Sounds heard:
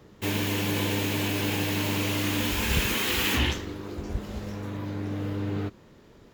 microwave, running water